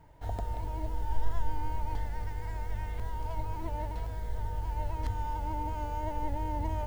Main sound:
mosquito